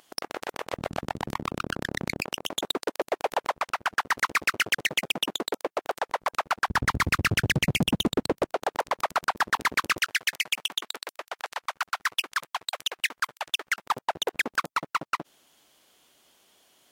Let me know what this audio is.
5hsiazvc90pnh4rk
sounds created with modular synthesizer
biiip, modular